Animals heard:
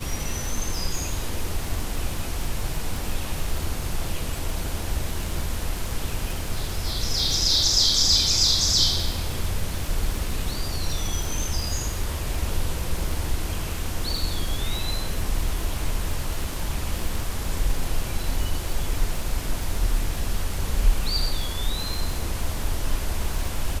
Black-throated Green Warbler, Eastern Wood pewee, Hermit Thrush, Ovenbird, Red-eyed Vireo